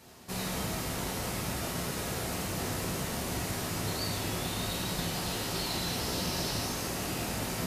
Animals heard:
Black-throated Blue Warbler, Eastern Wood pewee, Ovenbird